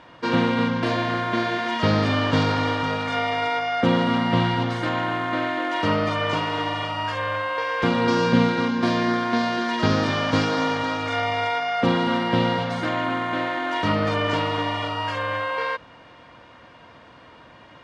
loop made with alicias keys , abakus soft synth and a wee flute in ableton